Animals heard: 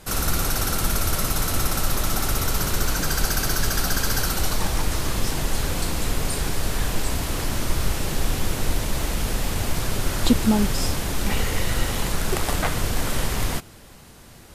Red Squirrel